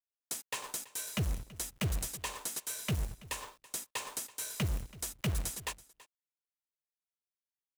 Loop A01a - Drums
A drum loop at 70 bpm with kick, snare, and three hats. Kick and snare made in FL Studio 11, sequenced in FL Studio 11.